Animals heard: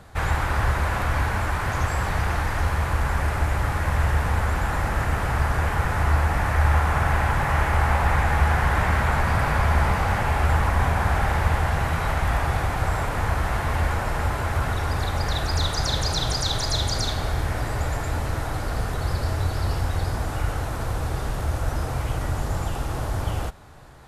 Black-capped Chickadee, Common Yellowthroat, Ovenbird